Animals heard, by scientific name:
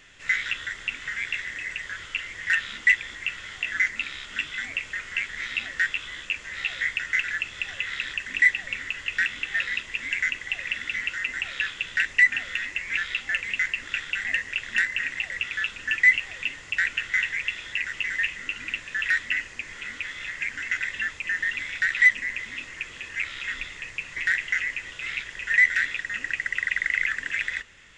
Boana bischoffi, Dendropsophus nahdereri, Leptodactylus latrans, Physalaemus cuvieri, Scinax perereca, Sphaenorhynchus surdus